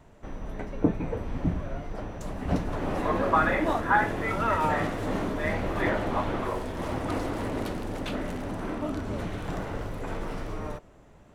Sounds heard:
subway and metro and underground, rail transport, vehicle